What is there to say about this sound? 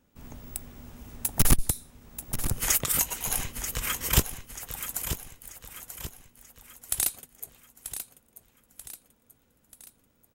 Crappy distorted recording of what sounds like a handcuff.